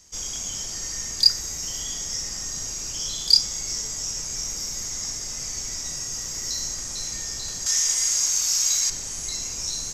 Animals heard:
Amazonian Motmot, Black-faced Antthrush, Hauxwell's Thrush, Rufous-fronted Antthrush